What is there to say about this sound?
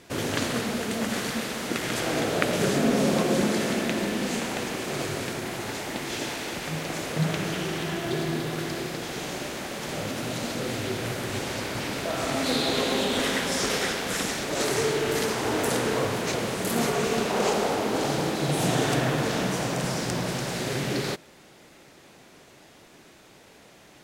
steps and soft voices in reverberant, half-empty large hall at Santa Maria de la Alhambra church, Granada, Spain. Shure WL183 into Olympus LS10 recorder